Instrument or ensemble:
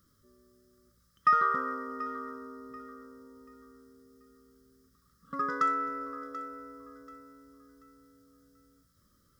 electric guitar